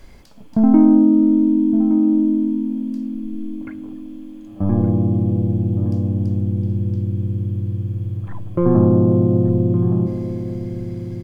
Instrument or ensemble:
electric guitar